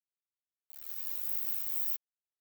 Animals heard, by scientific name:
Saga hellenica